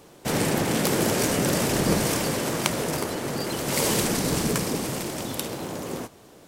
Wind Through Hedge
A stereo field-recording of wind blowing through an European Beech hedge( Fagus sylvatica ) where the dead winter leaves are still retained by the trees. Zoom H2 rear on-board mics.
xy, stereo, leaves, wind, rustling, field-recording, hedge, beech, fagus-sylvatica